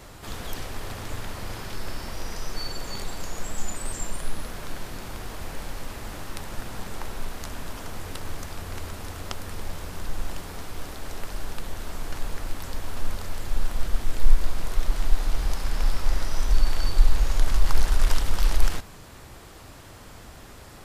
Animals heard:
Black-throated Green Warbler, Blackburnian Warbler